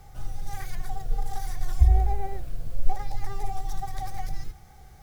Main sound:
mosquito